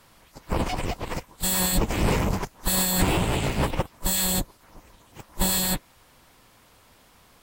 Whenever I use my USB stick, my computer always makes an awful noise. I decided to record it and see if any of you guys can make anything out of it.
To me it sounds like some sort of aliens or robots talking to each other.
The only editing done was noise removal to get rid of the fuzziness and amplification to make it a little bit louder.